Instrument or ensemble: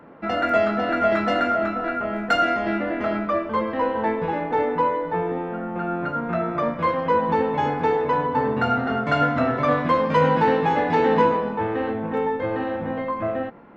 solo piano